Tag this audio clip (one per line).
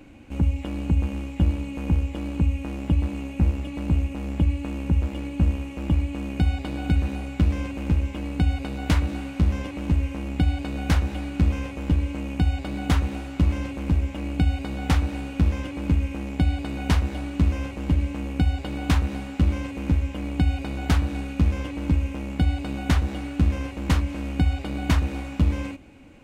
acid
house
loop
bounce
rave
club
techno
original
electro
minimal
trance
Electronic
voice
bass
kick